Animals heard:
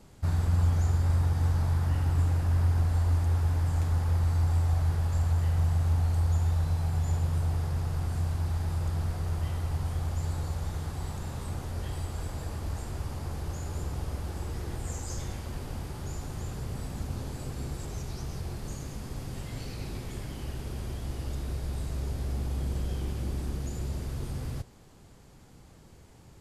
Black-capped Chickadee, unidentified bird